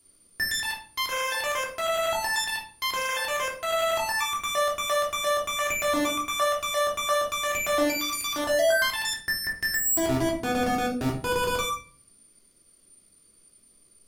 Warning Sign
drumloops, glitch, 8bit, nanoloop, gameboy, videogame, cheap, chiptunes